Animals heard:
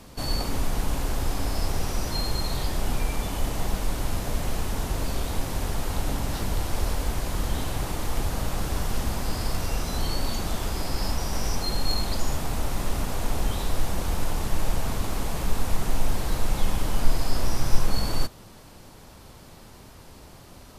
Black-throated Green Warbler, Blue-headed Vireo, Hermit Thrush